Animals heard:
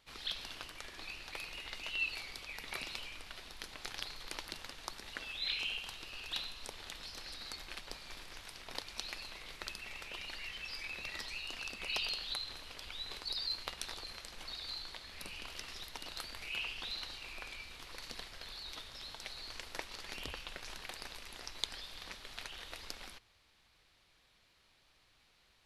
Hawaii Akepa, Iiwi, Omao, Red-billed Leiothrix